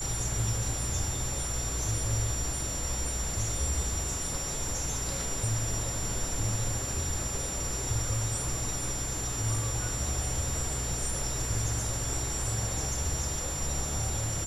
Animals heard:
Andean Emerald